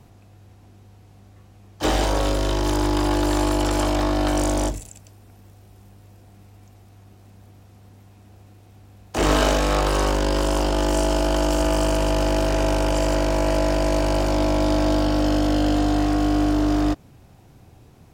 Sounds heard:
coffee machine